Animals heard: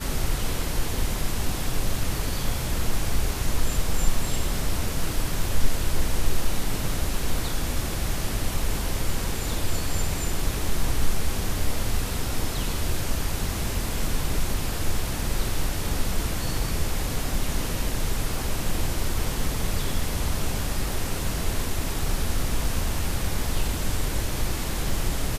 Blue-headed Vireo, Golden-crowned Kinglet